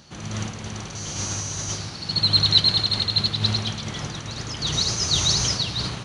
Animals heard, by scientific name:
Magicicada cassini